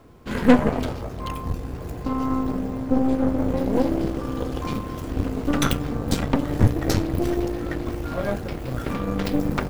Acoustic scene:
restaurant